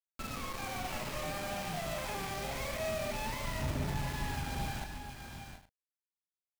door squeaky
This is a sound of opening and closing a creaking door. The microphone was kept close to the ground, so the handle's noise isn't included in this recording.
door, wooden, old, close, closing, wood, lock, creak, noise, open, gate, slam, shut, handle, squeak, squeaky